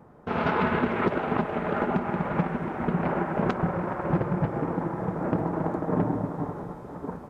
thunder ontop Pinnacle Mt
Two distinct claps of thunder. The THIRD clap was a once in a lifetime capture as the lightning can be distinctly heard as it splits the nearby air. I recorded this in Flat Rock North Carolina atop Pinnacle Mountain. I've geotagged the location.